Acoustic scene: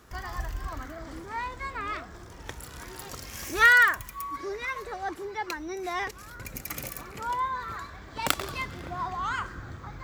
park